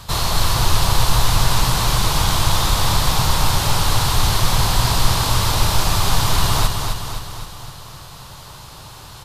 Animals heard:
Eastern Wood pewee